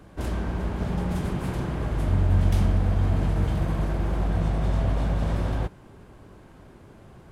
Bus Int Transit Pull Up Doors Exit Onto Street The Bus Departs
Bus, Internal, Street